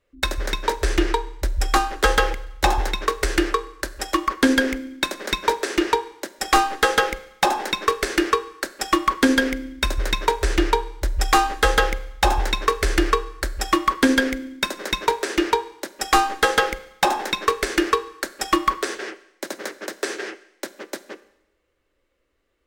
Beat35 (100bpm)
100 bpm of various sounds made into a rythm using Ableton live.
Part of the Beataholic pack.
percussion-loop, drum-loop, rubbish, fraendi, lalli, funky, groovy, rhythm, quantized, bottle, container, percs, larus, beat, gudmundsson, garbage, iceland, 100bpm